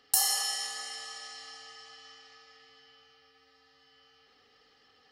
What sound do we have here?
RC13inZZ-Bw~v05
A 1-shot sample taken of a 13-inch diameter Zildjian Z.Custom Bottom Hi-Hat cymbal, recorded with an MXL 603 close-mic and two Peavey electret condenser microphones in an XY pair. This cymbal makes a good ride cymbal for pitched-up drum and bass music. The files are all 200,000 samples in length, and crossfade-looped with the loop range [150,000...199,999]. Just enable looping, set the sample player's sustain parameter to 0% and use the decay and/or release parameter to fade the cymbal out to taste.
Notes for samples in this pack:
Playing style:
Bl = Bell Strike
Bw = Bow Strike
Ed = Edge Strike
cymbal, multisample, velocity